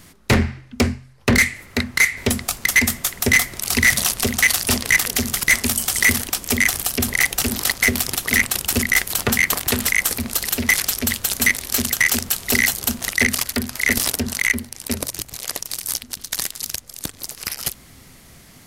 TCR soundscape MFR cyrielle-tadeg
French students from La Roche des Gr&es; school, Messac used MySounds to create this composition.